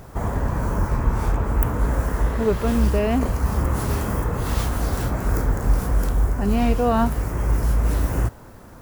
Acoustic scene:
residential area